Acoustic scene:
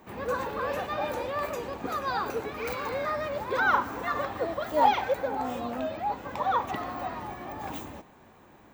residential area